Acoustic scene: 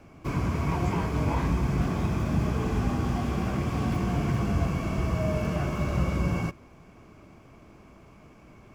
subway